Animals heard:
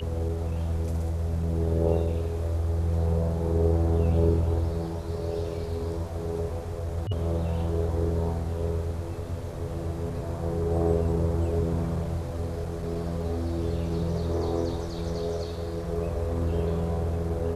Common Yellowthroat, Ovenbird, Red-eyed Vireo